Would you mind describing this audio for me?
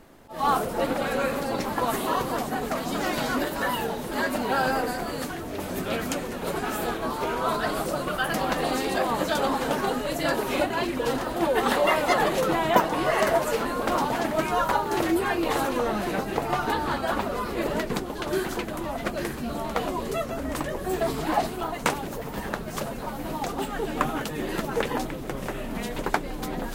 0177 Hongdae metro stairs
People in the stairs of the Hongdae metro station.
20120212